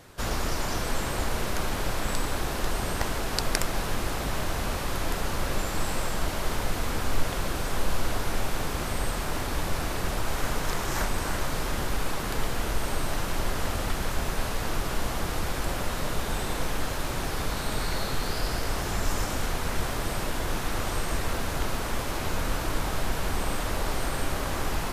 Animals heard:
Black-throated Blue Warbler, Blackburnian Warbler, Brown Creeper